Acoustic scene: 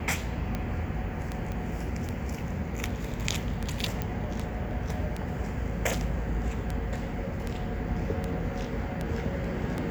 street